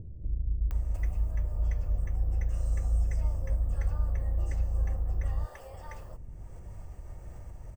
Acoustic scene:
car